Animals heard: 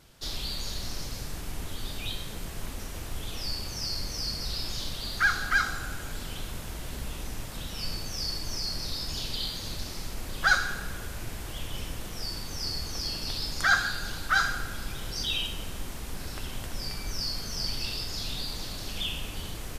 American Crow, Louisiana Waterthrush, Red-eyed Vireo